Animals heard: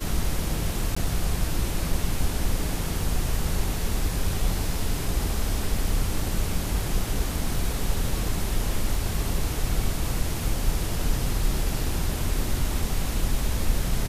Dark-eyed Junco